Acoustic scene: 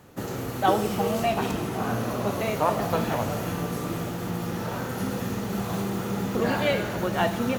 cafe